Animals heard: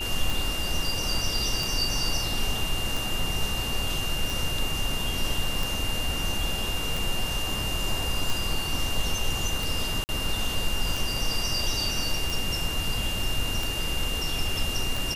Black-throated Green Warbler, Red-eyed Vireo, Unknown Mammal, Yellow-rumped Warbler